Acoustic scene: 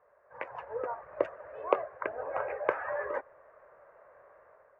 residential area